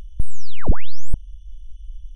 clothoid 1s imag
Imaginary part of the clothoid curve (Euler spiral) as complex analytic signal.
synthesis, spiral, function, clothoid, euler